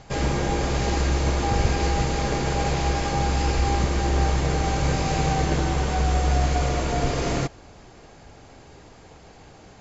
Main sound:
fan